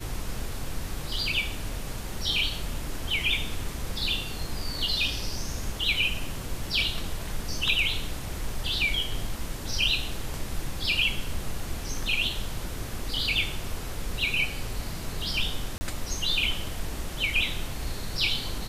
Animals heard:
Black-throated Blue Warbler, Red-eyed Vireo